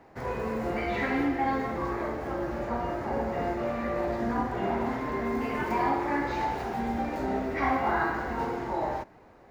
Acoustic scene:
subway station